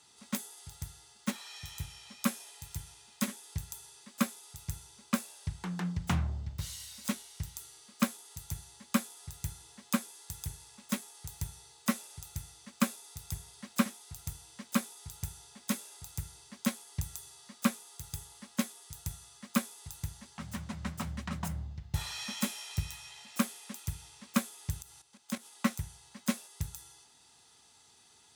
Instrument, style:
drum kit, rock